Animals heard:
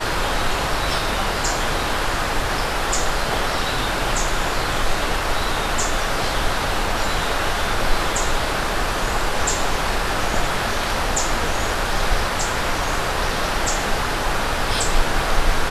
Yellow Warbler